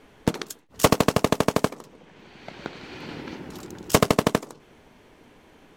Gunfire of different machine guns, rifles, grenade launchers and arms at different perspectives.
battle, gunfire, warfare, weapons, machine, fire, weaponized, ammunition, war, shot, shooting, weapon, gunman, military, gun, mg, ammo, gunnery, firefight, gunmen